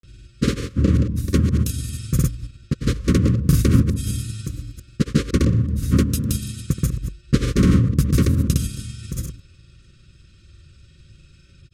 Drum-loop-2-Tanya v
drum-loop, drums, loop